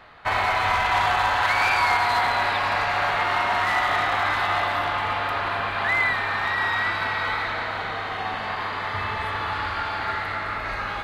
London Bridge - Mass scream in Tate Modern
general-noise, soundscape, ambience, background-sound, atmosphere, ambiance, city, london, field-recording, ambient